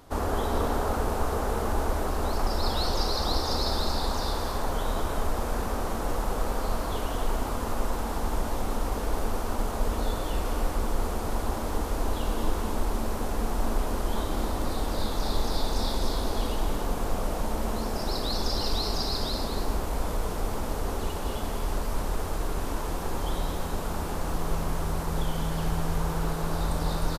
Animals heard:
Common Yellowthroat, Ovenbird, Red-eyed Vireo